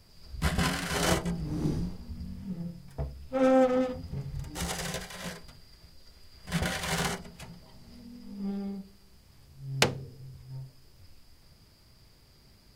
Old freezer was creaking and squeaking when opening and closing both the door and the drawers inside. While opening and closing the drawers a crunching sound was produced due to the frost that had formed inside. At the end the recorder, a Tascam DR-40 with narrow stereo field, was turned off.
After listening to the sound I which I had made much longer pauses between steps and unfortunately the summer house was only rented for a couple of weeks. This was recorded at night so the kids would not make noise.